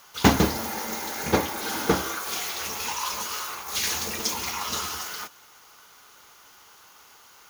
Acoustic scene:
kitchen